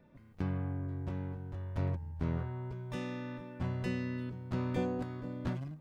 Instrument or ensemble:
acoustic guitar